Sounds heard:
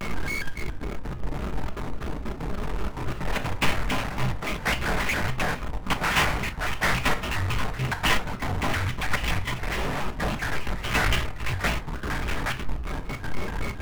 keyboard typing